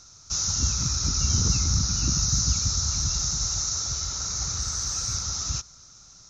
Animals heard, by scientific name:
Magicicada cassini